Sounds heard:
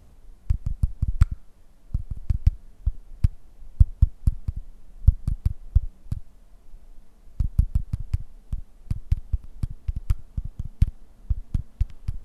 typing, domestic sounds and home sounds